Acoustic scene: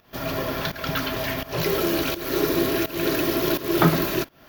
restroom